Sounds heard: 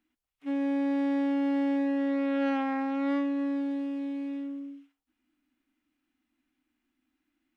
wind instrument and woodwind instrument, musical instrument, music